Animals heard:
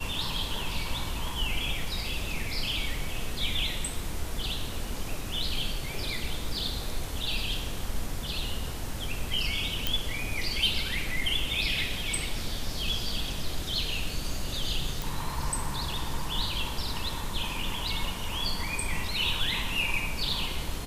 Eastern Wood pewee, Ovenbird, Red-eyed Vireo, Rose-breasted Grosbeak, Unknown, Yellow-bellied Sapsucker